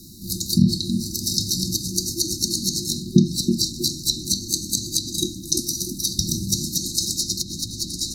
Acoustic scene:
restroom